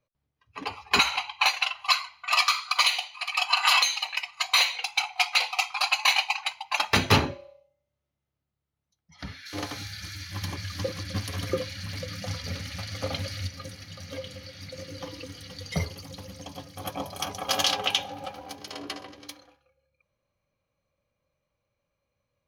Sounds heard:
cutlery dishes, running water